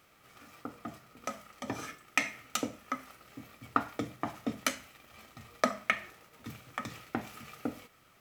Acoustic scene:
kitchen